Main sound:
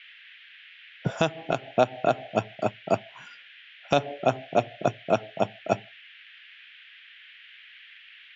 laughter